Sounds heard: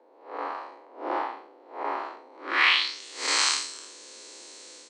walk and footsteps